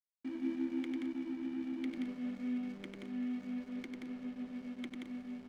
Fuzzy Lofi Synth Song
bg, lo-fi, seth, percussion-loop, relaxing, calm, lofi, loops, groovy, beat, electronic, song, beats, ambient, fuzz, fuzzy, background, loop, synth, music, noise